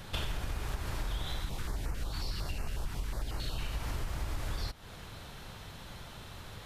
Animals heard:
Red-eyed Vireo